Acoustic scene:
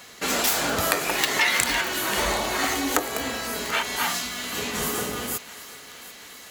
cafe